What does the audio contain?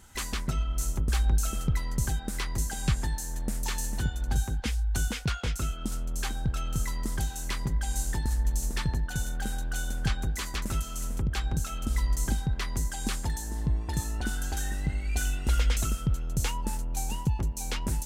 Mixed together
Samples used:
449322__graham-makes__flutey-loops
211869__wikbeats__110-loop
beats, Love-yall, mixed, Thanks, Thanks-For-Help